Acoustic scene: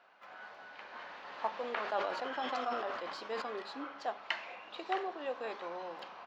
restaurant